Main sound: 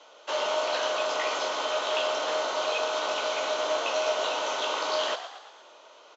pump